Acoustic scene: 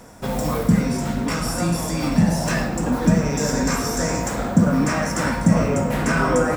restaurant